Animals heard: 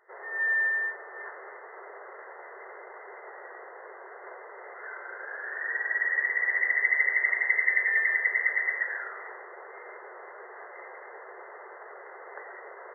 Cinereous Tinamou, Cinnamon-throated Woodcreeper